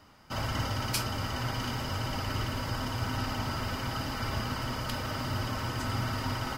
gas boiler start stop 02
Stereo recording of a gas boiler starting (2). First there is turned a rotary switch connected to some relay. Then gas ignition is heard and after that boiler is doing its work. Some switches are heard when it's running as well.
The Boiler is switched off in a minute approx. and then it makes some noises during getting cold. Unprocessed. Recorded with Sony PCM-D50, built-in mics.
binaural, boiler-room, combustion, drone, heating, hiss, ignition, mechanical, noise, rotary-switch, switch, switch-on, unprocessed